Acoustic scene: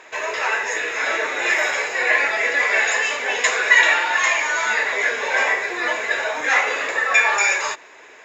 crowded indoor